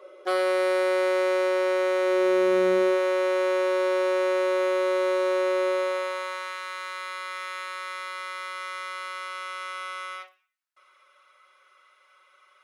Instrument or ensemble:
tenor saxophone